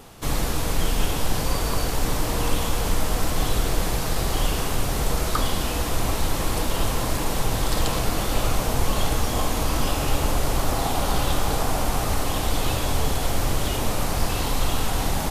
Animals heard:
Black-throated Green Warbler, Brown Creeper, Red-eyed Vireo